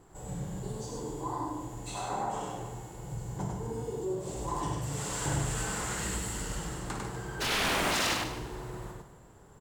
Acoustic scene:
elevator